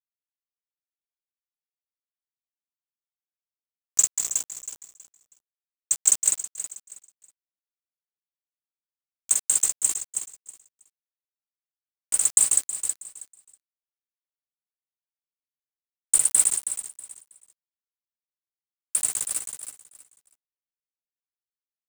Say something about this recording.
Robin alarm call
Alarm call of an Erithacus rubecula. Recorded in August in Scotland using the BP4025 microphone, a Shure FP24 preamp and a Korg MR2...and that Robin wasn´t far away from the microphone.
alarm, birdsong, field-recording, Robin, scotland